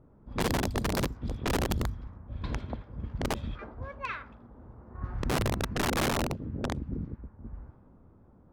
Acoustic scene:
residential area